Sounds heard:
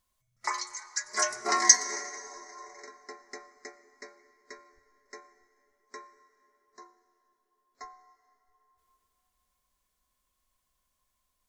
drip, trickle and dribble, chink and clink, domestic sounds and home sounds, liquid, pour, glass